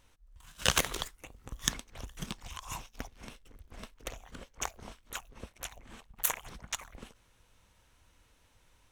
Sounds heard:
chewing and mastication